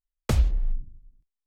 Bomb kick modulated and hard